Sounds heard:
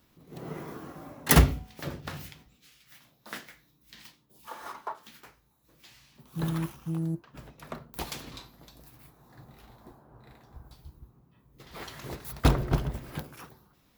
footsteps, phone ringing, wardrobe drawer open close, window open close